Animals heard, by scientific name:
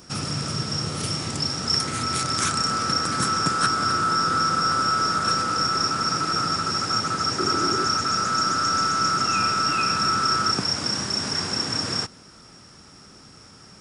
Magicicada septendecim